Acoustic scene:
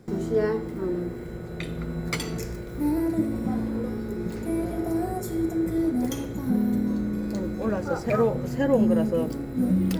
crowded indoor